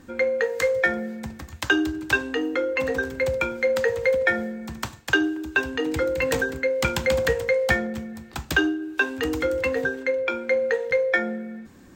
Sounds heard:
keyboard typing, phone ringing